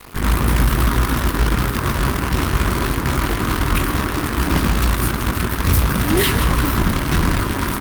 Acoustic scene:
residential area